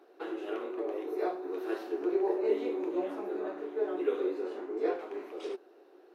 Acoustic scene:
crowded indoor